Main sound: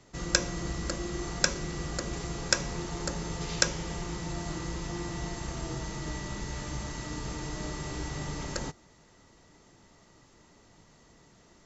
valve